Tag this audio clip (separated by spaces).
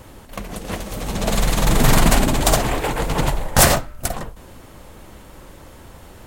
open opening shutter